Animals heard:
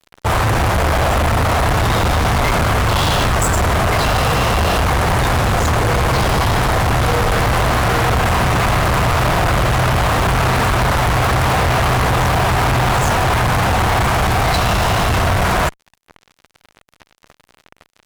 American Goldfinch, American Robin, Black-capped Chickadee, Mourning Dove, Red-winged Blackbird